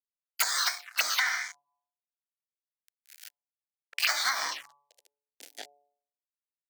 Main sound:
cough